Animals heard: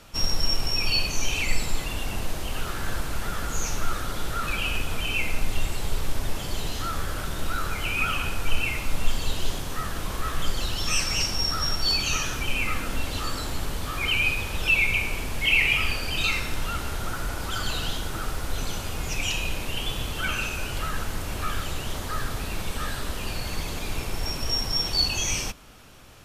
American Crow, American Robin, Black-throated Green Warbler, Eastern Wood pewee